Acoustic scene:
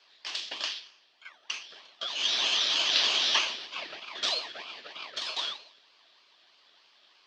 restroom